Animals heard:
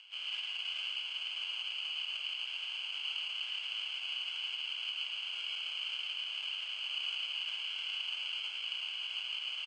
Golden-crowned Kinglet, Mountain Chickadee, Western Tanager, Yellow-rumped Warbler